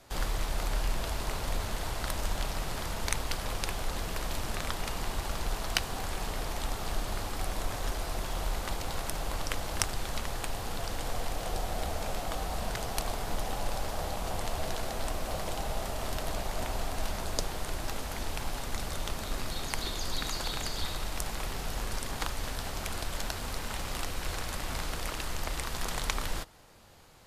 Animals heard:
Ovenbird